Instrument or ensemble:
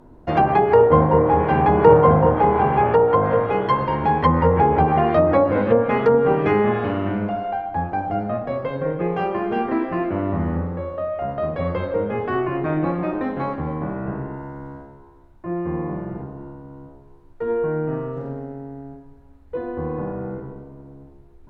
solo piano